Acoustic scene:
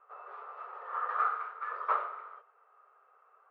elevator